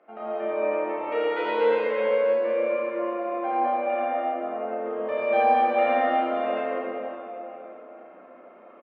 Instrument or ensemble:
solo piano